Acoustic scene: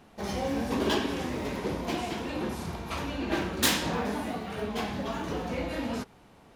cafe